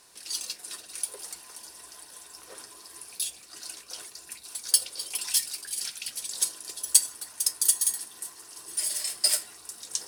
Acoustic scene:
kitchen